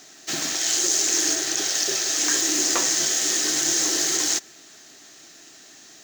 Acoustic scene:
restroom